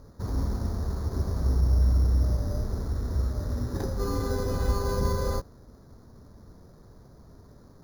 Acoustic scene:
bus